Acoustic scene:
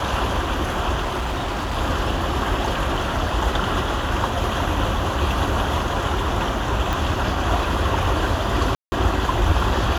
park